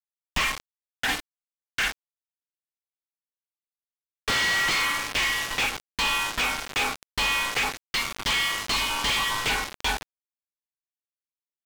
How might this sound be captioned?
Contact mic attached to an empty keg, and my son banging it with a stick